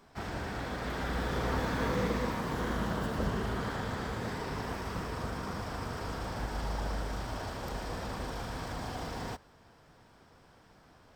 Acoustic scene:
street